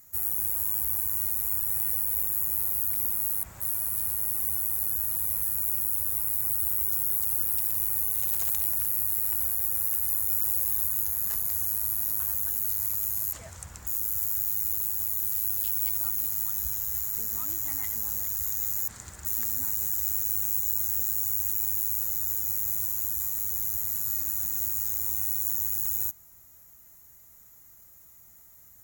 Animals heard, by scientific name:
Roeseliana roeselii